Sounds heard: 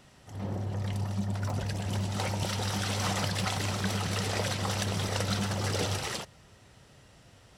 engine